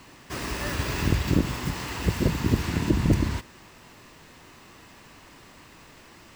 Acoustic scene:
street